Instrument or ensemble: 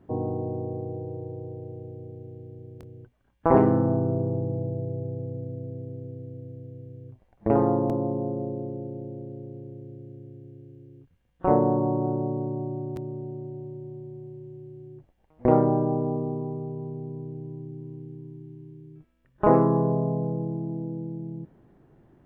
electric guitar